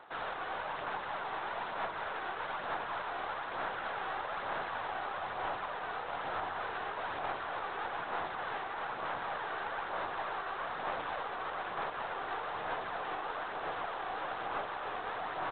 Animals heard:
American Goldfinch